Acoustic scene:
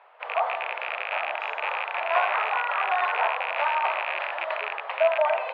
crowded indoor